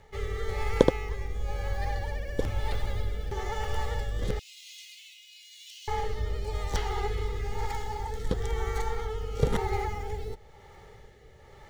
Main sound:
mosquito